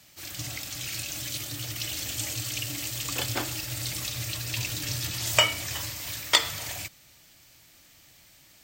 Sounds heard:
cutlery dishes, running water